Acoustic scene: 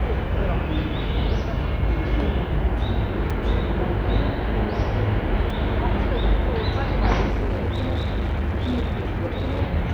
residential area